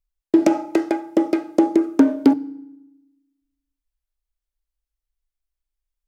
JV bongo loops for ya 1!
Recorded with various dynamic mic (mostly 421 and sm58 with no head basket)
bongo, congatronics, loops, samples, tribal, Unorthodox